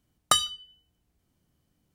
metal pipe 2
Making noise with a 2in galvanized metal pipe - cut to about 2 ft long.
Foley sound effect.
AKG condenser microphone M-Audio Delta AP
effect, foley, pipe, soundeffect